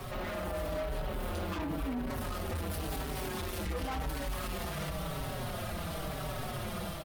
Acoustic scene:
elevator